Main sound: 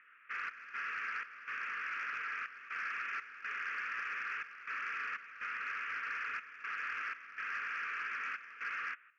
fan